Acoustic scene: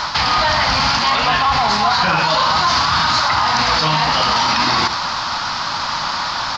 restaurant